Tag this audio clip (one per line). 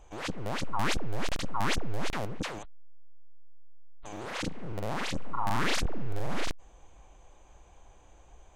vinyl
djing
dj
sounds
scratch
record
rustle
scratching